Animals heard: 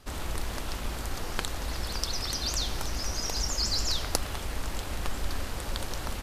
Chestnut-sided Warbler